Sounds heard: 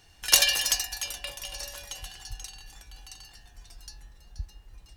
wind chime, chime, bell